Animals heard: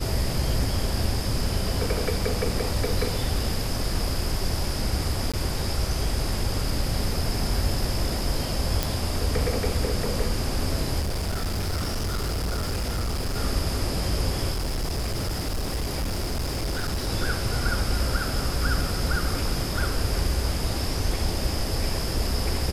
American Crow, Yellow-bellied Sapsucker